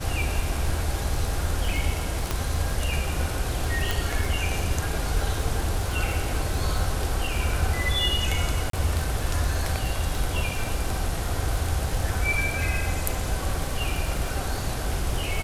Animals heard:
Baltimore Oriole, Red-eyed Vireo, Wood Thrush